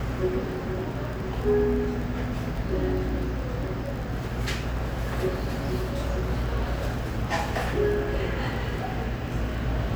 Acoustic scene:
cafe